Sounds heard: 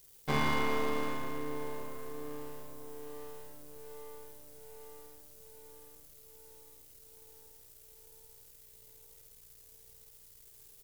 strum, guitar, plucked string instrument, musical instrument, music